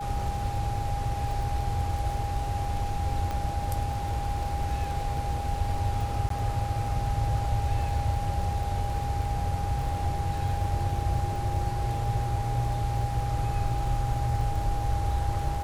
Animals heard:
Gray Catbird